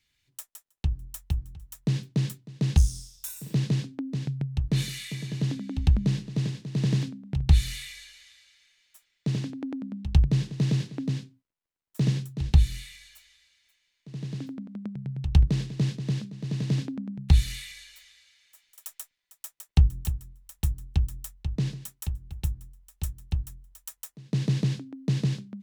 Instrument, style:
drum kit, hiphop